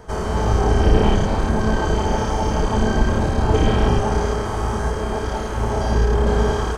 DS.Catamarca.Trip.7
Trip.7 Acceleration
remembering a Trip with “DONPEDRO”, at some great landscapes at Catamarca. Re-Sample of File=44289. Using SoundForge Process, Effects, tools in a RANDOM WAY, Just doing some “Makeup” at them
ambient, atmosphere, field-recording, noise, processed, sound